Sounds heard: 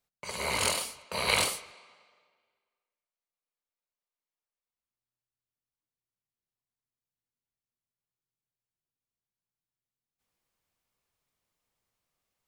burping and eructation